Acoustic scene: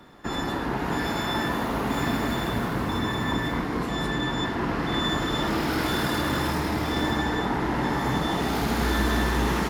residential area